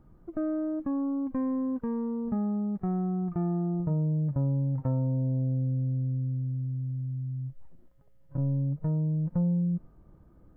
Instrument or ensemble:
electric guitar